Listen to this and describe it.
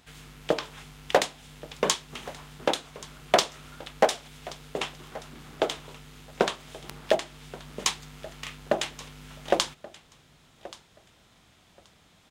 My sister walking on a hard surface in her high heels. recorded onto my Sony Walkman MD recorder (MZ N710) with a Sony microphone (ECM-DS7OP)